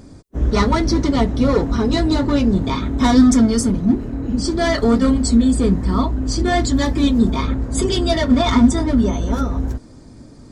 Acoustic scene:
bus